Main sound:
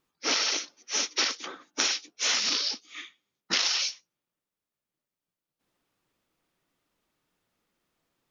sniff